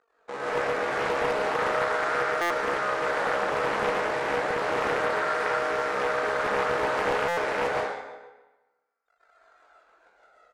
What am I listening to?
The title says everything. A distorted reese. But now with flanger and phaser. Its darker and harder than asdfReese.